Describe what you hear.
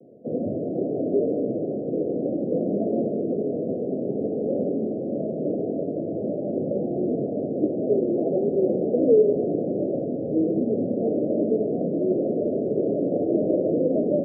130823- piazza s marco II
... walking around piazza s marco...